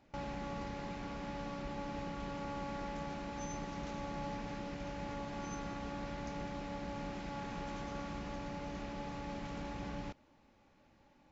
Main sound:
fan